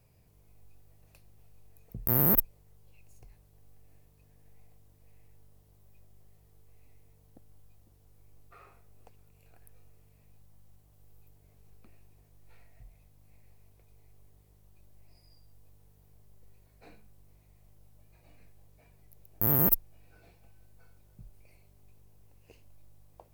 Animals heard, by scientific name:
Poecilimon lodosi